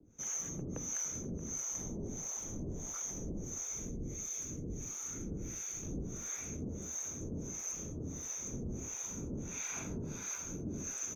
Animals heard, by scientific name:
Gryllodinus kerkennensis